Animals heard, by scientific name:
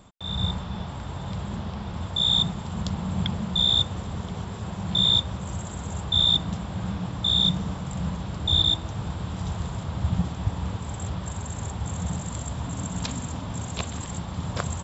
Oecanthus pellucens